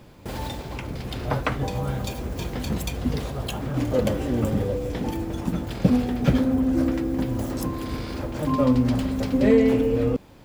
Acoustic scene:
restaurant